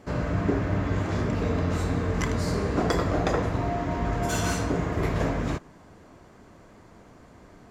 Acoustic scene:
restaurant